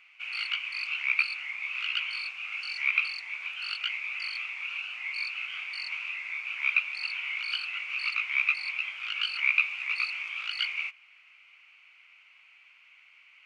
Aggressively (but effectively) EQ'd to remove a nearby gas generator. This is excerpt one of two.